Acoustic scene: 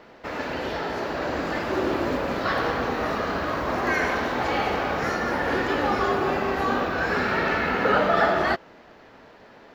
crowded indoor